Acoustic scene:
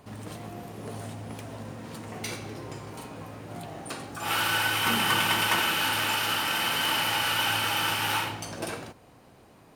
cafe